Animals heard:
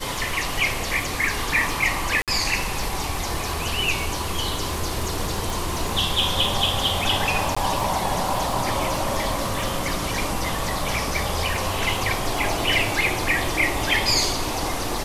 Gray-throated Barbet, Yellow-whiskered Greenbul